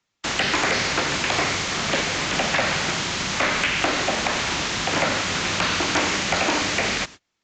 light rain at my Bangkok house recorded with a pair of Shure SM58. recorded simultaneously at two rooms in the house.
rain, shower, weather